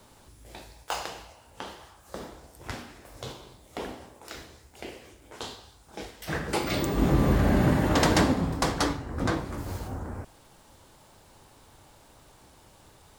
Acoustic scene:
elevator